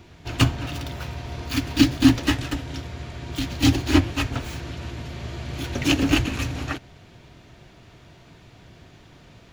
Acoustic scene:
kitchen